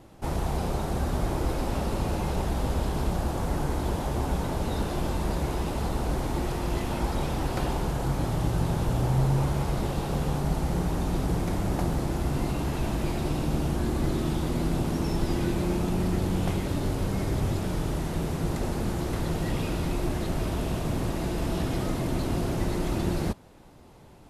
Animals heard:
Red-winged Blackbird